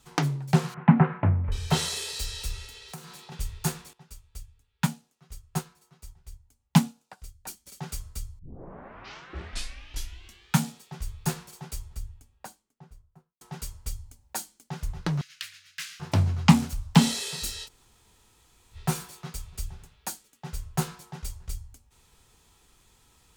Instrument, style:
drum kit, middleeastern